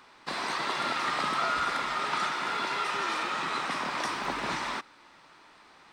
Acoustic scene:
park